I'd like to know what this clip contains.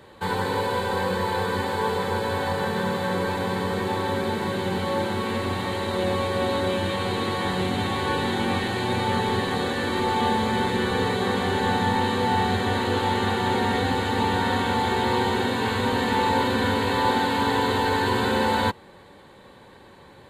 More blurred atmospheric sounds from a female vocal samples.
ambience, atmospheric, blurred, emotion, ethereal, floating, synthetic-atmospheres